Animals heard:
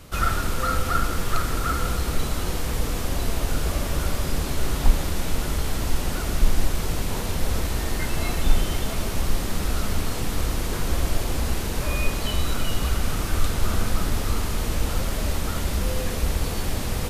American Crow, Hermit Thrush